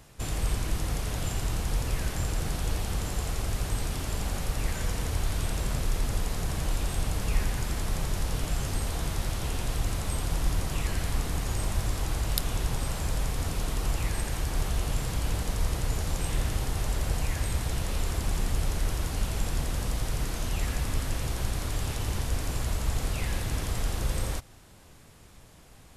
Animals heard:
unidentified bird